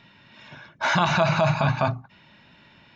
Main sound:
laughter